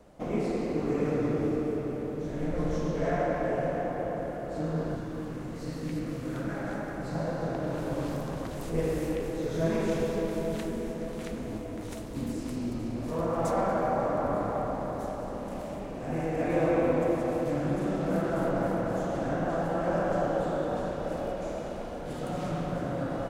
20110220 church.inside
talk (in Spanish) in a large reverberating hall. Recorded at the Colegio de Santa Victoria church (Cordoba, S Spain)with PCM M10 recorder internal mics
spain, cordoba, reverb